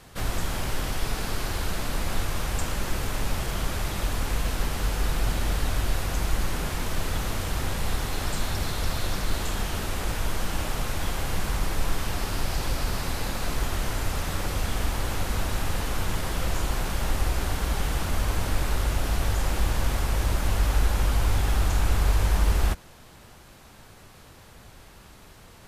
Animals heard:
Ovenbird, Pine Warbler